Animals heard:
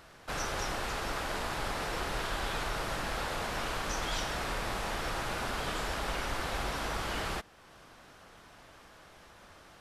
Rufous-capped Warbler